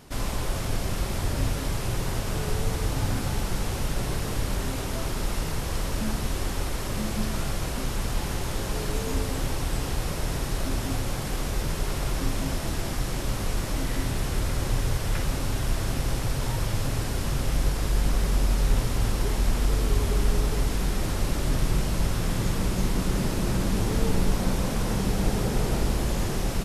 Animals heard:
White-tipped Dove